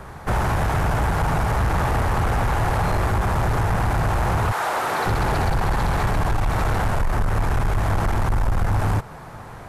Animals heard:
Black-capped Chickadee